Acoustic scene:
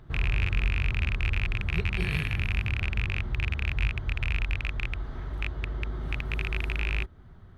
car